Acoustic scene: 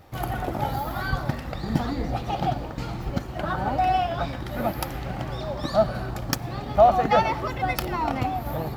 park